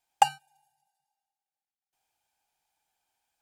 Tweaked percussion and cymbal sounds combined with synths and effects.
Abstract, Agogo, Oneshot, Percussion